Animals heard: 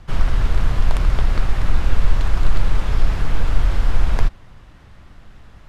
Pine Warbler